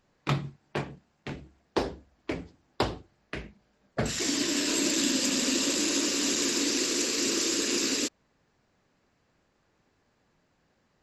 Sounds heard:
footsteps, running water